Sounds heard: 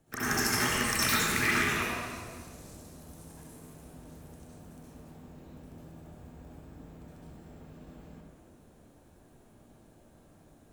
fill (with liquid), trickle and dribble, engine, liquid, pour